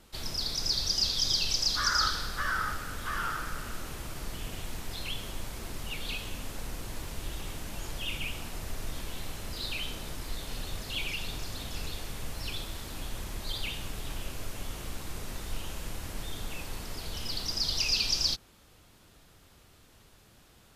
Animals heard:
American Crow, Ovenbird, Red-eyed Vireo